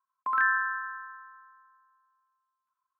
Pleasant item pick up sound.
game-sound, item, item-pick-up, power-up, video-game